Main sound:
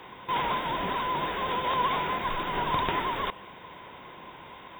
mosquito